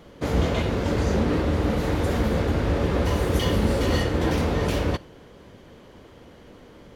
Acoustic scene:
restaurant